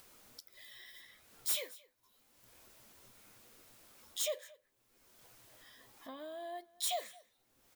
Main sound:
sneeze